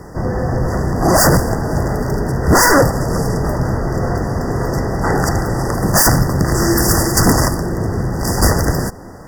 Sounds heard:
zipper (clothing), domestic sounds and home sounds